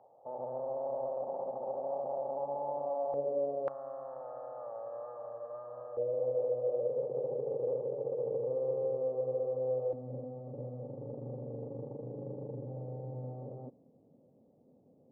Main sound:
shout